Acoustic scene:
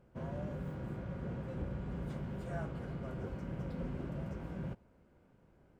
subway